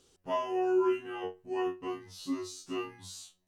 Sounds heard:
speech, human voice